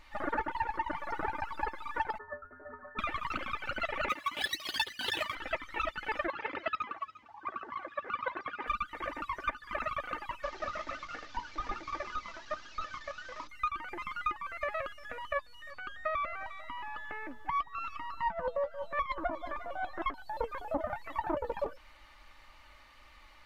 Sound Effect
Sample and hold effect
DIY, Modular, Synthesizer, Analog